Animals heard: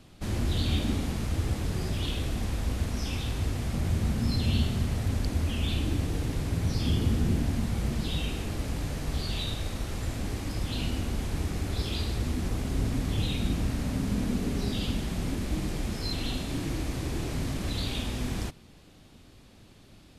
Red-eyed Vireo